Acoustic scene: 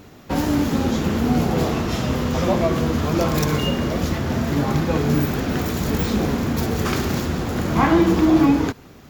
subway station